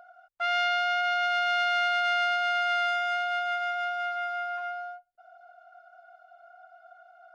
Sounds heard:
trumpet, brass instrument, musical instrument, music